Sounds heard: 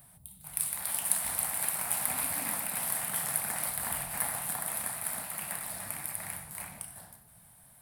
applause, human group actions